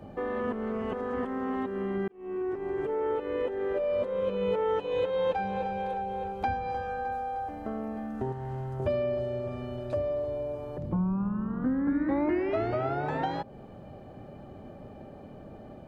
aria.remix
The opening part is taken from the end of the composition. Then four notes which are (IMO) central to this piece. It follows a fragment with pitch freely bent and an ending bar with fast tempo. The whole mix was finally added some echo.